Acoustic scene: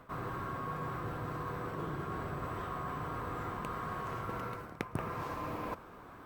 elevator